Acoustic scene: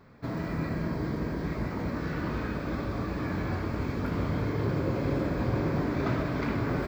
residential area